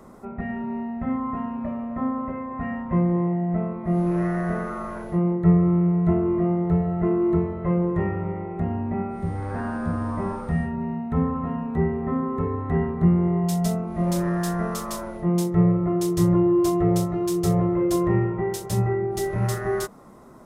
There's Moos and drums and piano in this music.
Fianlized version available too.
Cheers!